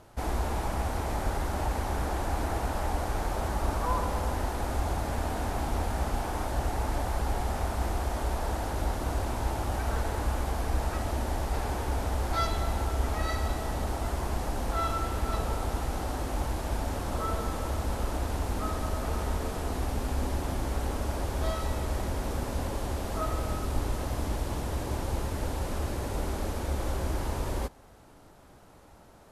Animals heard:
Canada Goose